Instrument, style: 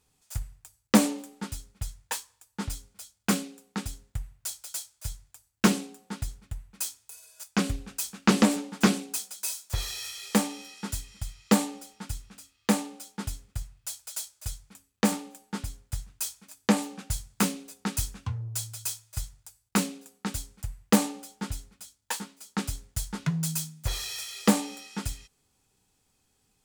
drum kit, neworleans